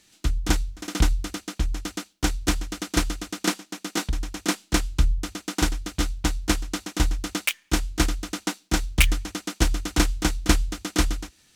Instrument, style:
drum kit, jazz